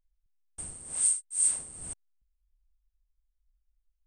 Pod Bay Doors
The short sound of a spaceship door opening, then closing.
Door-closing, Door-opening, Pod-bay-doors, Spaceship-doors